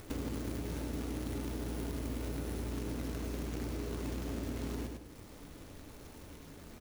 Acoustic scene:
subway